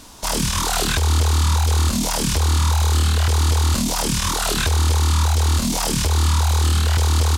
becop bass 1
Part of my becope track, small parts, unused parts, edited and unedited parts.
A bassline made in fl studio and serum.
A long grinding and low talking bassline
loop, fl-Studio, Djzin, low, bass, techno, dubstep, wobble, Xin, grind, electronic